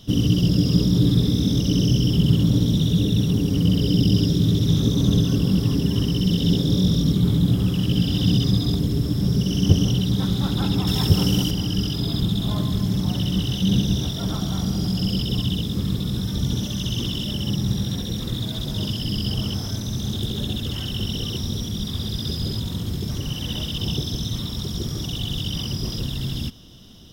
Fryers Forest New Years Eve 2015
Recorded in Fryers Forest in country Victoria, Australia. I placed a my mics on the end of a jetty facing across the small "lake" towards a house where we had our new year's eve celebrations. It was a small gathering of around a dozen people, there was no countdown, in fact midnight crept up on us! In the far distance you can hear fireworks in Castlemaine a small town about 15 km away.
Recorded with and MS setup using a Sennheiser 416 and a Sennheiser MKH 30 into my Zoom H4n